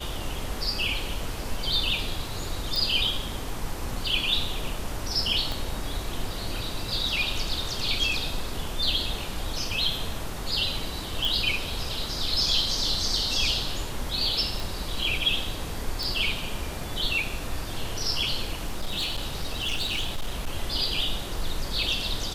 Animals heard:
Dark-eyed Junco, Ovenbird, Red-eyed Vireo